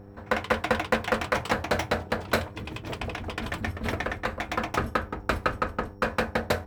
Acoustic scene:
kitchen